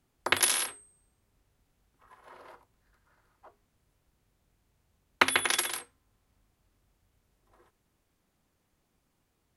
Droping a key on a wooden floor
drop, floor, metal, wood